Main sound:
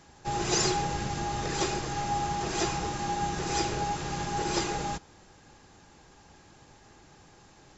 slide rail